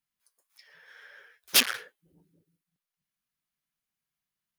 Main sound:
sneeze